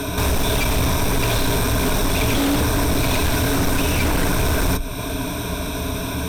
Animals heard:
Red-eyed Vireo